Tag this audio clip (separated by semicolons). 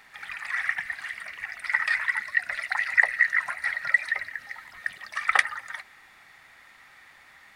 venice; Hydrophone; gondola